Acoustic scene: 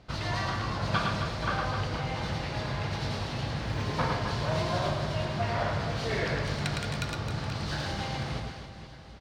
restaurant